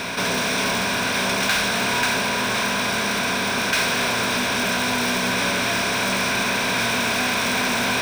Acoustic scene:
cafe